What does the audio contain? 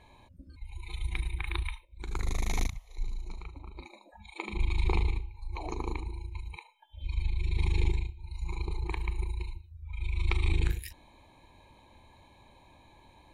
Cat purr domestic happy glad
Recording device: Roland R-26 portable digital recorder.
Microphone: Built-in directional XY stereo microphone.
Edited in: Adobe Audition (adjusted gain slightly, for a good signal level).
Date and location: April 2016, field-recording, Sweden.
murmur, vibration, happy, cats, 20-hz, low-sound, purrer, hum